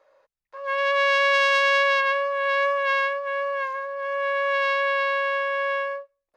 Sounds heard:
trumpet, brass instrument, musical instrument, music